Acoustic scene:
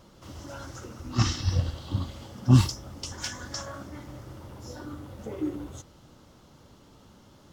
bus